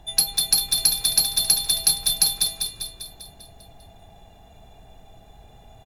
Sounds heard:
doorbell, door, domestic sounds and home sounds, alarm